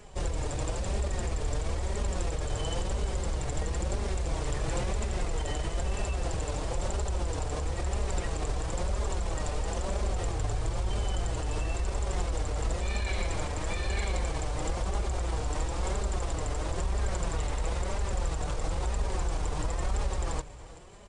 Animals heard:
Black-capped Chickadee, Blue Jay